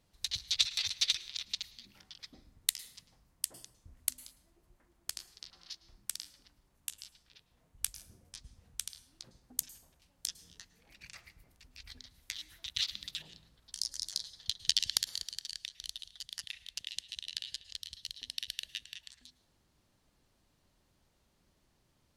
Here are the sounds recorded from various objects.
ball, france, lapoterie, mysounds, rennes